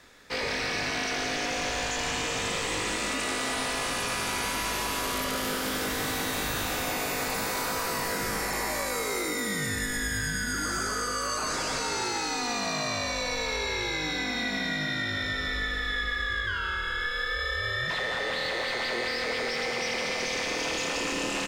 gravitational oscillator
digital, drone, droning, electronic, feedback, modular, noise, noisy, synth, synthesizer